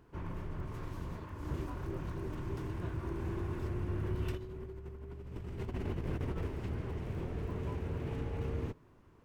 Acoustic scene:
bus